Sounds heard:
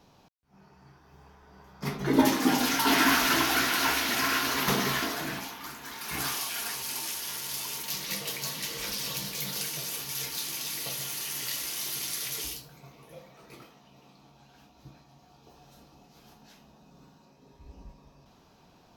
running water, toilet flushing